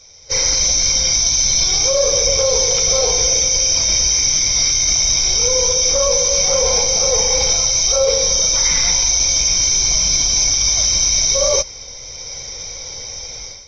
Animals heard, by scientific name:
Boana albopunctata, Physalaemus cuvieri